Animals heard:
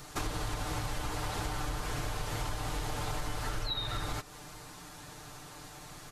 American Crow, Red-winged Blackbird, Yellow Warbler